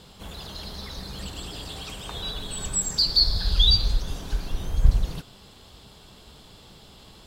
Sound of birds in march at St Albans City.